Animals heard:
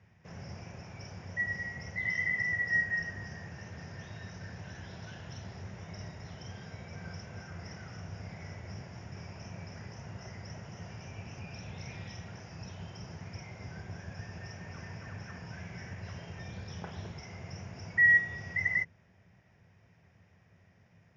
Black-faced Antthrush, Collared Trogon, Dusky-capped Greenlet, Hauxwell's Thrush, Thrush-like Wren, Wing-barred Piprites, Yellow-margined Flycatcher, unidentified bird